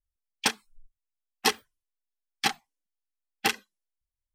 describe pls
Clock Close Mic
A close mic'd tick tock of a clock. Recorded with an NTG2 and H4N, cleaned with RX.
Clock, UI, Tick, Mechanism